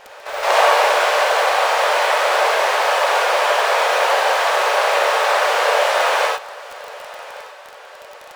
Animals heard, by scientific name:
Poecilimon nobilis